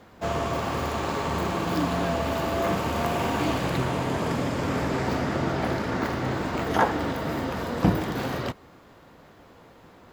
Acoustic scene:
street